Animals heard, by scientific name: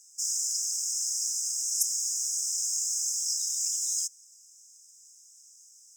Poecilimon hoelzeli